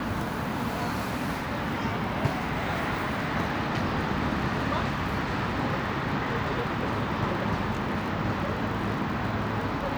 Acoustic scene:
residential area